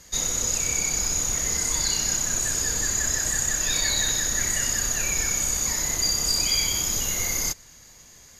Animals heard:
Amazonian Motmot, Buff-throated Woodcreeper, Hauxwell's Thrush, Piratic Flycatcher, Spix's Guan